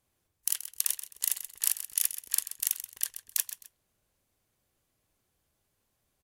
Spinning revolver cylinder 5
Spinning through the chambers of a revolver. recorded with a Roland R-05